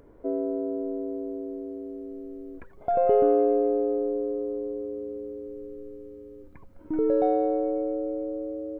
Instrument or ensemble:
electric guitar